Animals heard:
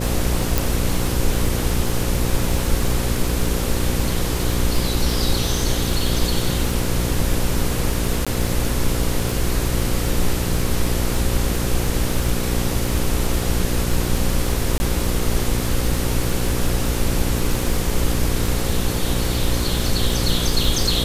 Black-throated Blue Warbler, Ovenbird